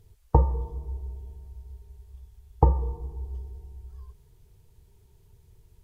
Hollow Stone Step
A Korg clip contact mic attached to a stone step that had been lifted by the ground shifting to expose a hollow space in the step underneath. The lifted step is hit with a yarn mallet repeatedly.
bass, contact-mic, drum, drums, field-recording, hollow, mallet-hit, percussion, percussive, stone